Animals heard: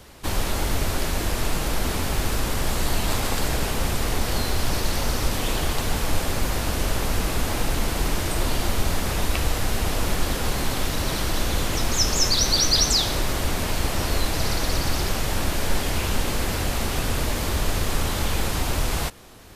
Black-throated Blue Warbler, Chestnut-sided Warbler, Eastern Wood pewee, Ovenbird